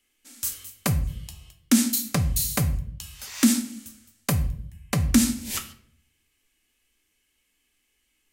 140 dubstep loop 7
Genre: Dubstep drum loop Tempo: 140 BPM Made in Reason Enjoy !
140, quality, kick, snare